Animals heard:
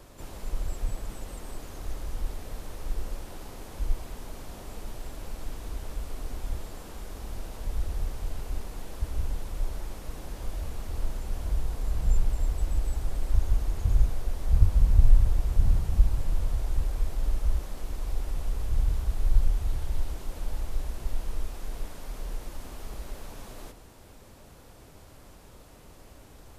Golden-crowned Kinglet